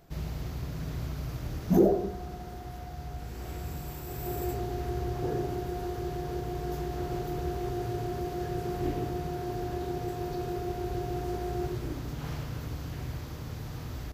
A belt driven gearbox running for a few seconds. Some background noise.